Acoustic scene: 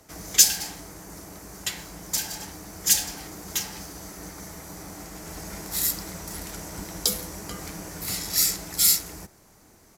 kitchen